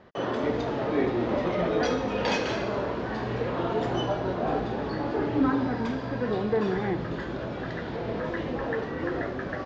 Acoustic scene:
crowded indoor